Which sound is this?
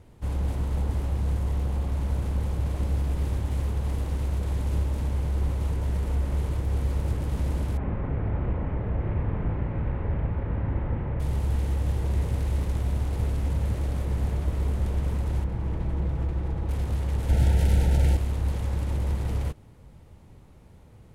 07.08.2011: eighth day of the ethnographic research about truck drivers culture. Rainy route between Kolding and Denmark and Gluckstadt in Germany. Somewhere on the motorway.